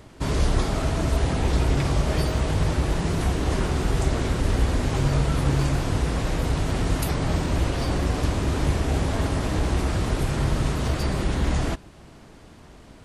An airplane heading for Schiphol Airport Amsterdam
field-recording, airplane, noise, traffic